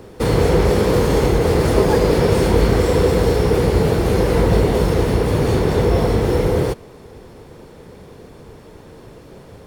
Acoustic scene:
subway